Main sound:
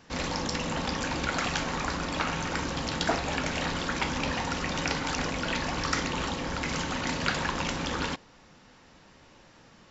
pump